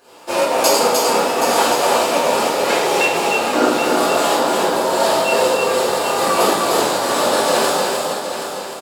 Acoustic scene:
crowded indoor